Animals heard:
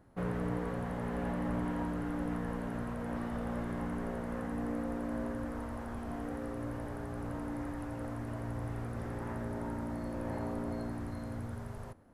Blue Jay